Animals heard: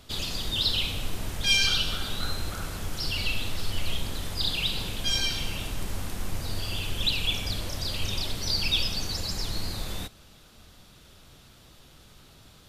American Crow, Blue Jay, Chestnut-sided Warbler, Eastern Wood pewee, Ovenbird, Red-eyed Vireo